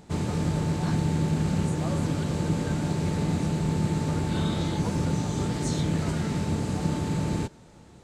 Passenger plane landing to Tegucigalpa // Matkustajakone laskeutuu Tegucigalpaan
Matkustajakone Tegucigalpaan (Honduras). Lentoa matkustamossa, vaimeaa puheensorinaa. Kuulutus espanjaksi ja englaniksi. 1'50" äänimerkki, ping-pong. N. 4' laskeutuminen ja jarrutus. Kuulutus espanjaksi ja englanniksi.
Place/paikka: Tegucigalpa Airport
Date/aika: 1987